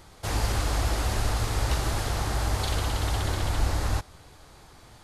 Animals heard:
Belted Kingfisher